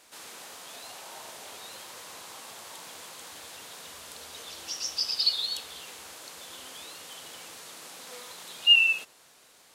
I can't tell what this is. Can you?
A stereo field recording of a Willow Warbler quite close (Phylloscopus trochilus) and a Wood Warbler (Phylloscopus sibilatrix) further away. Rode NT4 in Rode Blimp > FEL battery pre-amp > Zoom H2 line in.